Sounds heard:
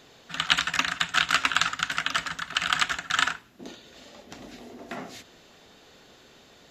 keyboard typing